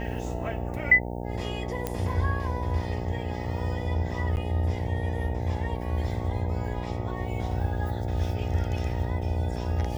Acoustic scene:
car